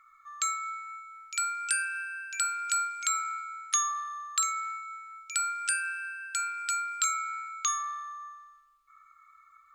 A folk song named ‘A birch stood in a field’ (‘Во поле берёза стояла’).
Sound by my Casio synth.